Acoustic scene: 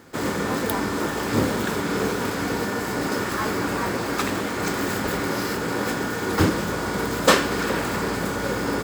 cafe